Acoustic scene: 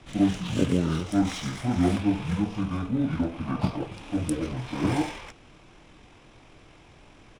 crowded indoor